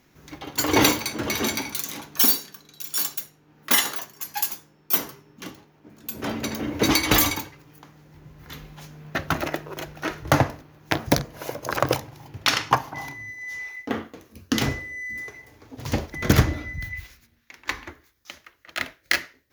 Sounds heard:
cutlery dishes, microwave, wardrobe drawer open close